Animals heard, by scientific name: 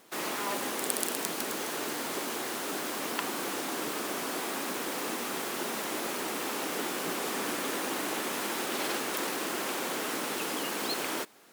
Dociostaurus jagoi